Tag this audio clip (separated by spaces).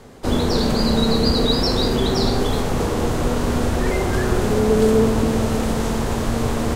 Omsk Russia athmosphere birds forest noise park victory-park